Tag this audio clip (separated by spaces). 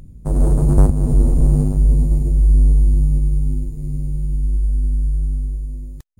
parts remix